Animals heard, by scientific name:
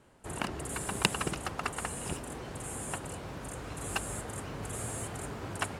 Atrapsalta corticina